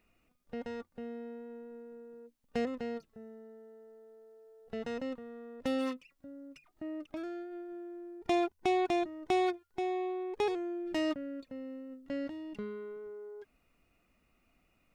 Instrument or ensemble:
acoustic guitar